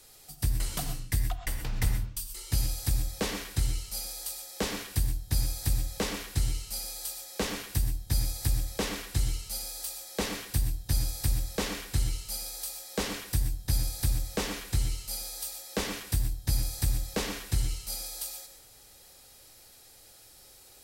I created these perfect Drum/Beat loops using my Yamaha PSR463 Synthesizer, my ZoomR8 portable Studio, Hydrogen, Electric Drums and Audacity.